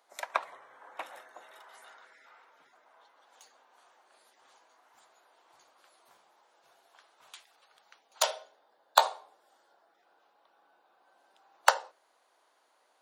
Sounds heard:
footsteps, light switch, window open close